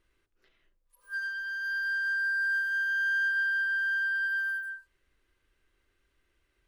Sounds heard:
wind instrument and woodwind instrument, musical instrument, music